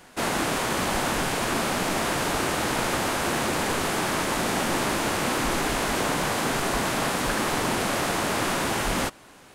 Between Two Rapids
This is a recording between two rapid sections of the creek, with the recorder pointed right in the middle of the water. It's noisier than some of the others in this pack. Zoom H4N.
nature, water, rocks, campsite, outdoors, creek, flow, ambience, calm, light